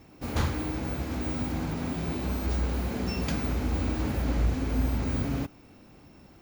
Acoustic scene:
cafe